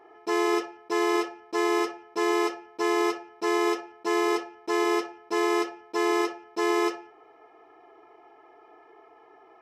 WW2 Siren
An attempt to emulate a German WW2 alarm.
alarm, car-alarm, claxon, german, loop, mono, request, siren, ww2